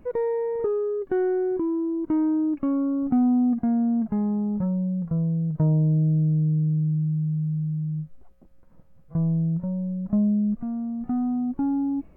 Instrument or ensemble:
electric guitar